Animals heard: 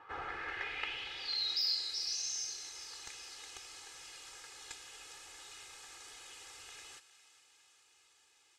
Black-throated Blue Warbler, Red-eyed Vireo